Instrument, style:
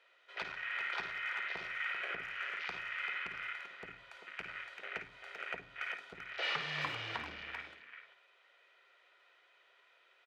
drum kit, jazz